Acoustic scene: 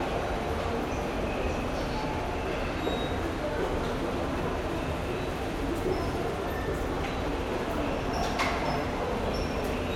subway station